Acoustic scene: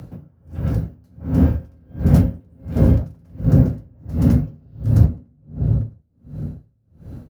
bus